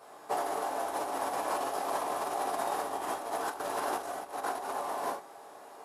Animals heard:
American Crow